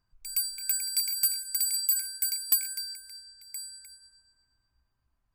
Bell, ringing, ring